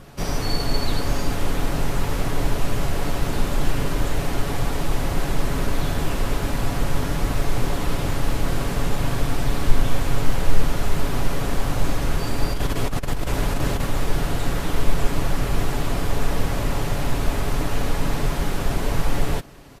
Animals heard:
Black-throated Green Warbler, Blue-headed Vireo